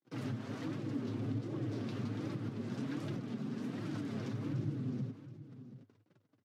rain session thunder 1min 2007
Clip with sounds of a medium rain and a long, rich sounding thunder roll. Recorded at East Siberia with Oktava 102 microphone and Behringer UB1202 mixer.
field-recording, nature, rain, storm, thunder